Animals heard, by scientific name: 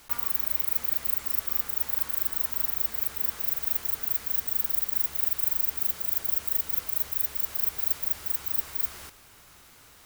Bicolorana bicolor